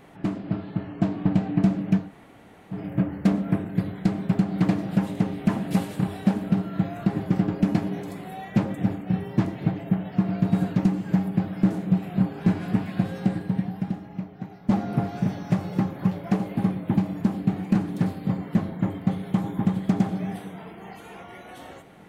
tambor mexica
Grabación realizada en el zócalo de la Ciudad de México, en julio 2019. Se escucha un tambor tradicional mexica (huéhuetl) y el rumor de la gente en la plaza.
Recording made at downtown Mexico City, in July 2019. A traditional Mexican drum (huéhuetl) and the rumor of people in the square are heard.
azteca, aztec-rythm, ethnic-drum, mexico, percussion, tambor